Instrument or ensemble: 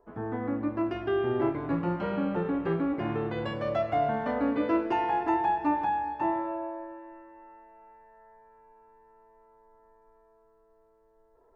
solo piano